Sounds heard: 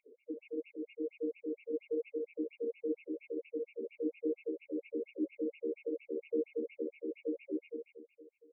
musical instrument, music